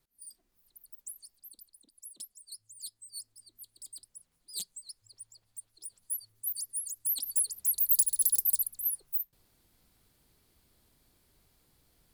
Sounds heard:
bird, wild animals, animal